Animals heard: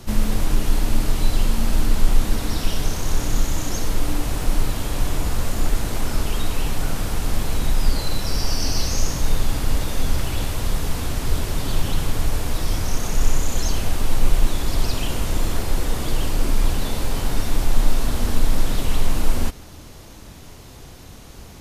Black-throated Blue Warbler, Blackburnian Warbler, Blue-headed Vireo, Northern Parula, Red-eyed Vireo